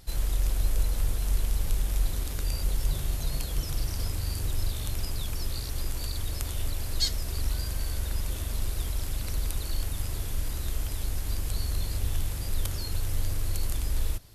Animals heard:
Eurasian Skylark, Hawaii Amakihi